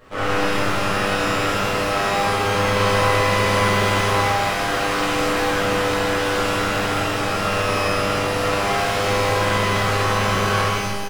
Prop Plane
Single Propeller aircraft flying in the sky. Loops just fine.